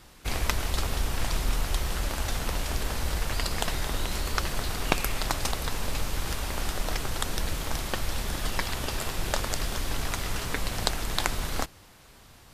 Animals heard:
Eastern Wood pewee, Veery